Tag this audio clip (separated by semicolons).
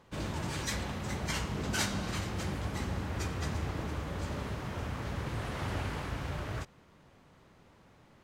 Castellammare-del-golfo; leaves-rustling; nature; sea